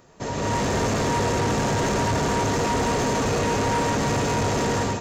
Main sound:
fan